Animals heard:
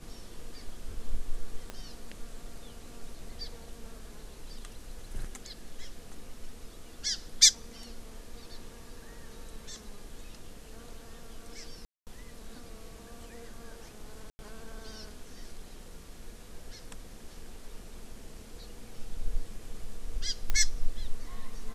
California Quail, Hawaii Amakihi